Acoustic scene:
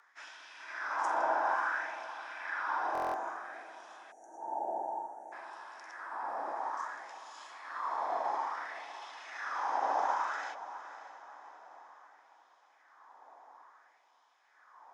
street